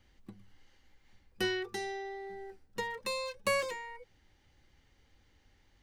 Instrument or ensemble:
acoustic guitar